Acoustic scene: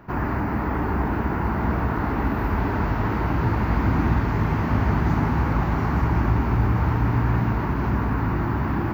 street